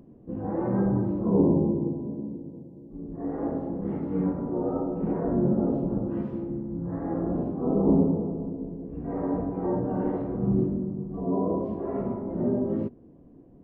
sea monster noises
reversed an audio file i had, added a low pass filter, some reverb, pitching-down etc etc. could fit as some kinda lovecraftian monster talking or communicating.
horror, monster, spooky